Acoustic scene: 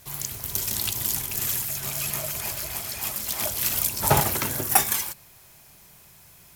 kitchen